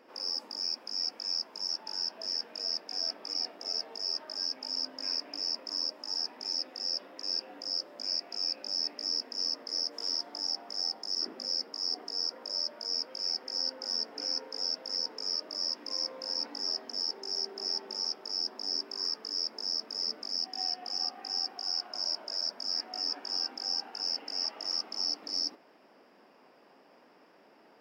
20070724.cricket.city.02
strong cricket call with soft city noise in background, mono recording.